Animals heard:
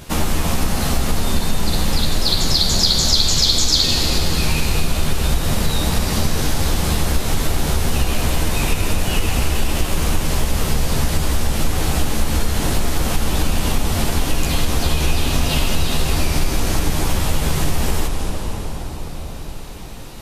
American Robin, Black-capped Chickadee, Black-throated Blue Warbler, Ovenbird